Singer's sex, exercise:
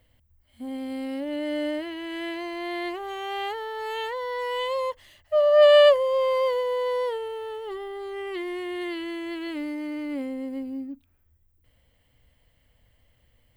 female, scales